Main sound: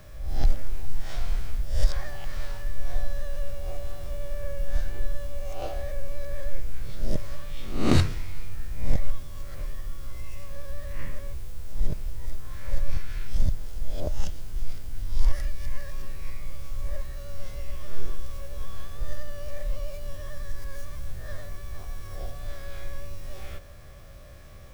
mosquito